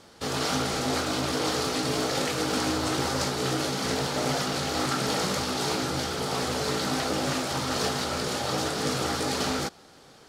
culvert thru manhole cover
Monophonic recording of a storm sewer, heard through a small hole in a manhole cover on the street. Some minor EQ and editing.